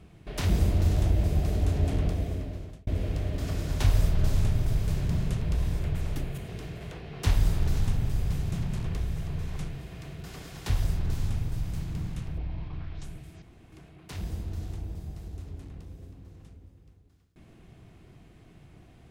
Horror Action 2
Action, Horror, Scary, Scream, Sub